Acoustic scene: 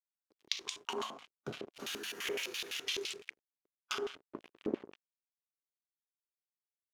restroom